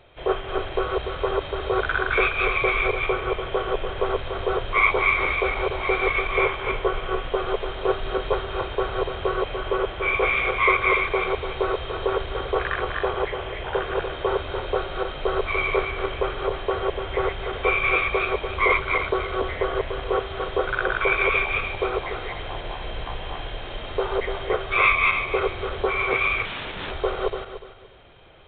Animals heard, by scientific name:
Boana albomarginata, Boana faber, Dendropsophus elegans, Phyllomedusa distincta